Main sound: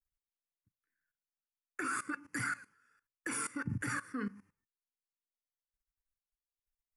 cough